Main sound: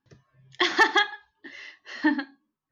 laughter